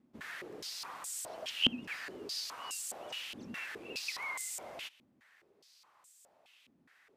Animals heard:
Blue-naped Mousebird